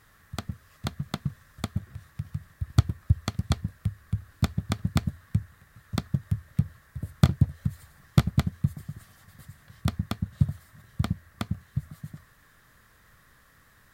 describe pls
Klikání na touchpad
windows, touchpad, computer, machine